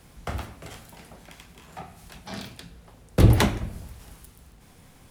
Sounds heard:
door open close, footsteps